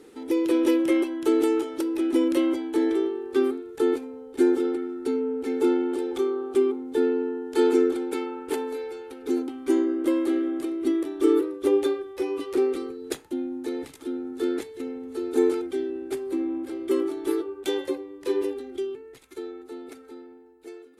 Ukulele short chorded melody
A simple background chord progression on the Uke.
chords, acoustic, jam, short, background, ukulele, ukelele, button, ambient, strings, sound, music, melody